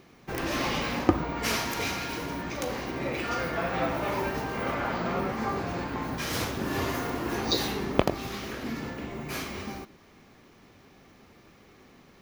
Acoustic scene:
cafe